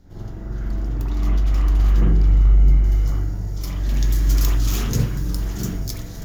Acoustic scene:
elevator